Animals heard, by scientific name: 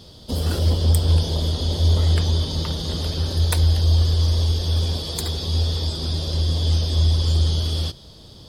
Psaltoda plaga